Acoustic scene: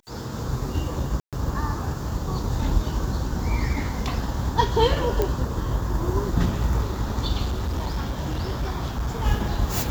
park